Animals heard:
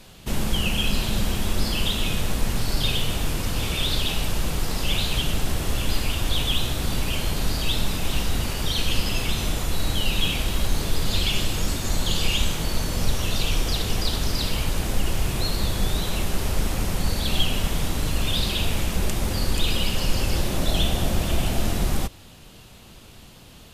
Black-and-white Warbler, Eastern Wood pewee, Ovenbird, Red-eyed Vireo, Winter Wren, Yellow-rumped Warbler